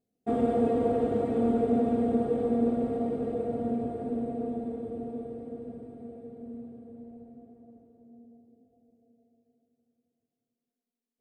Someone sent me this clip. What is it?
LAYERS 003 - Helicopter View - A#3
LAYERS 003 - Helicopter View is an extensive multisample package containing 73 samples covering C0 till C6. The key name is included in the sample name. The sound of Helicopter View is all in the name: an alien outer space helicopter flying over soundscape spreading granular particles all over the place. It was created using Kontakt 3 within Cubase and a lot of convolution.